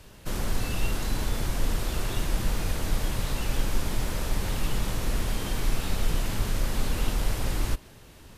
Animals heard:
Hermit Thrush, Red-eyed Vireo